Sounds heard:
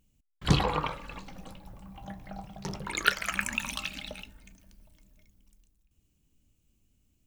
bathtub (filling or washing), water, domestic sounds and home sounds